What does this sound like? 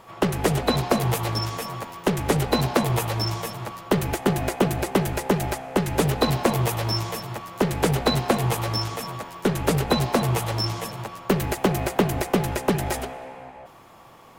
muvibeat2 130BPM
made with vst instruments
background, beat, scary, background-sound, drama, drone, ambience, deep, dramatic, sci-fi, suspense, dark, movie, spooky, film, hollywood, horror, trailer, music, cinematic, thriller, soundscape, atmosphere, mood, pad, ambient, thrill